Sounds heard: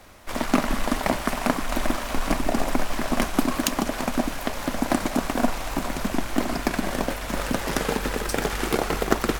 rain, water